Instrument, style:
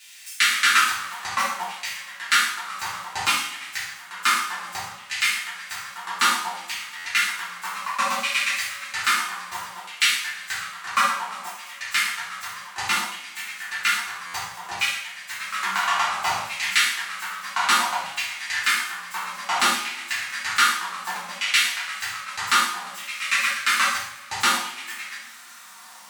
drum kit, rock